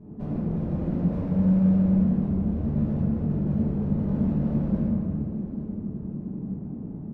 Henkilöauto, ajoa, Moskvitsh / A car, start, driving on asphalt on a winding road, changes, slow down, engine shut down, car door, interior, Moskvitsh, a 1962 model
Moskvitsh, vm 1962, mosse. Käynnistys ja ajoa mutkaisella asfalttitiellä, vaihtamisia, pysähdys, moottori sammuu, käsijarru, ovi auki ja kiinni. Sisä.
Paikka/Place: Suomi / Finland / Lohja
Aika/Date: 01.08.1996